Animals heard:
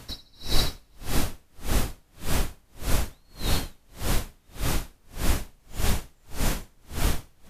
Eastern Wood pewee, Pine Warbler